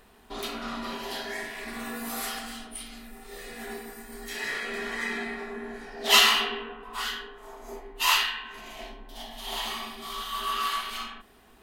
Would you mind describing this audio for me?
Metallic scraping in metal barrel